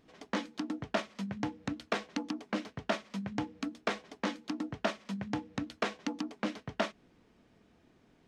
Remix Congas
Cool Conga Fill at 123 BPM
auxillary, beat, drum, india, kit, percussion, snickerdoodle